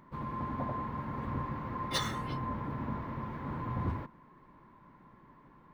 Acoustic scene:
car